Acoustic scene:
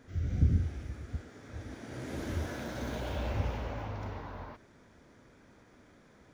residential area